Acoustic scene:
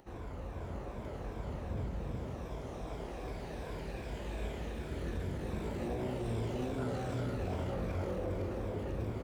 street